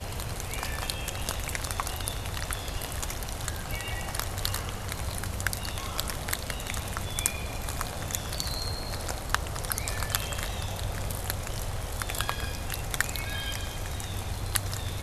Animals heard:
Blue Jay, Wood Thrush